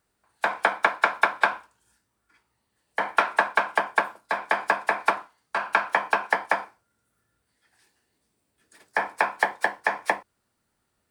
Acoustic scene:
kitchen